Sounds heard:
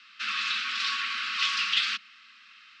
phone ringing, running water, toilet flushing, vacuum cleaner